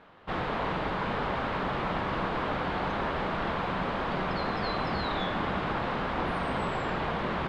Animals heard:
Cabanis's Ground-Sparrow